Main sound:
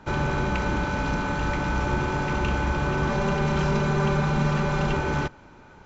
pump